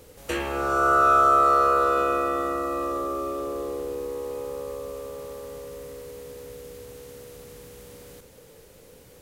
Tanpura note Low C sharp
Snippets from recordings of me playing the tanpura.
Tuned to C sharp, the notes from top to bottom are G sharp, A sharp, C sharp, Low C sharp.
In traditional Indian tuning the C sharp is the root note (first note in the scale) and referred to as Sa. The fifth note (G sharp in this scale) is referred to as Pa and the sixth note (A sharp) is Dha
The pack contains recordings of the more traditional Pa-sa-sa-sa type rythmns, as well as some experimenting with short bass lines, riffs and Slap Bass drones!
Before you say "A tanpura should not be played in such a way" please be comforted by the fact that this is not a traditional tanpura (and will never sound or be able to be played exactly like a traditional tanpura) It is part of the Swar Sangam, which combines the four drone strings of the tanpura with 15 harp strings. I am only playing the tanpura part in these recordings.
indian, bass, ethnic, tanbura, tanpura, swar-sangam, tanpuri